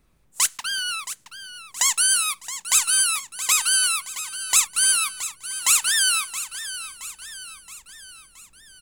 squeak-toy-squeeze full01
A rubber squeaky toy being squeezed. Recorded with a Zoom H4n portable recorder.
squeezy, squeak, toy, squishy, squeeze, squeaky